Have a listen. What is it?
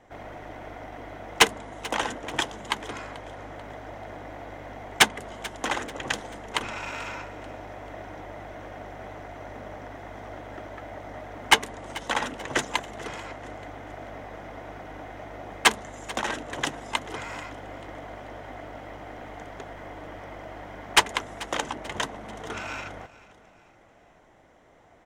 A slideprojector. Working sound. Next frame. Focusing. Turning on and off sound at the end of the file.
turn, slide-projector, off, focusing, slideprojector, working